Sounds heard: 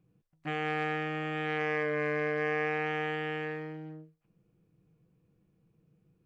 wind instrument and woodwind instrument, musical instrument, music